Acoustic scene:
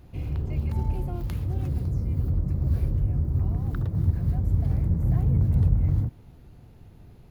car